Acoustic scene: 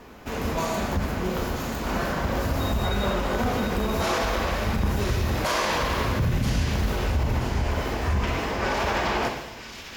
subway station